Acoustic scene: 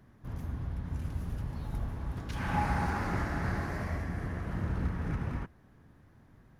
car